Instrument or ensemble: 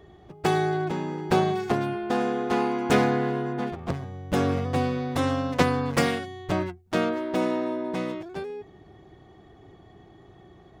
acoustic guitar